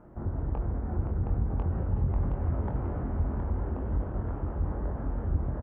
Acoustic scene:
residential area